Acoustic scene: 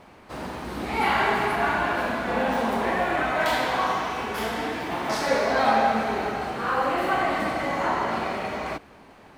subway station